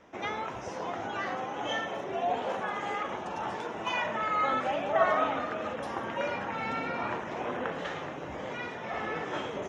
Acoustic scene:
crowded indoor